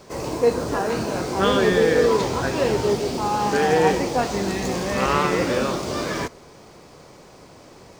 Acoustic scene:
park